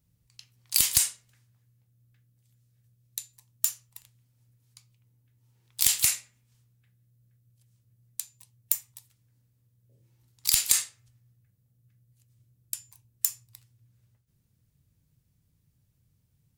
Gun racking back
Putting my Springfield Armory GI .45 1911 handgun into condition one.
pistol, load, condition-one, cock, racking, cocking, gun, 1911, handgun, loading